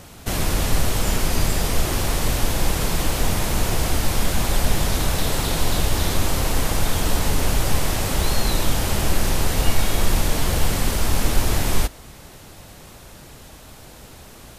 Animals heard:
Eastern Wood pewee, Ovenbird, Wood Thrush